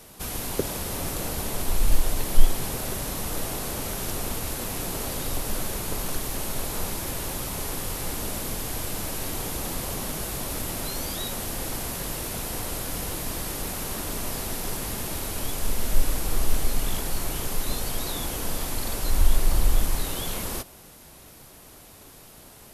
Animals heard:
Eurasian Skylark, Hawaii Amakihi, House Finch